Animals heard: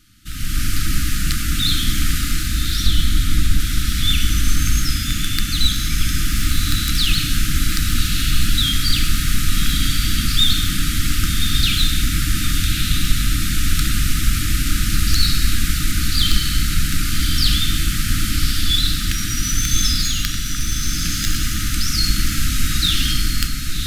Black-throated Green Warbler, Blue-headed Vireo, Red Squirrel